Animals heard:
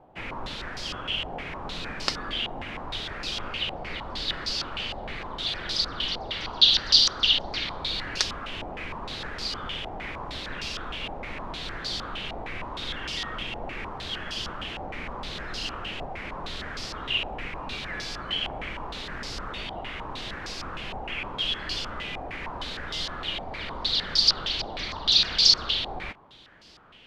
Ovenbird, Red-eyed Vireo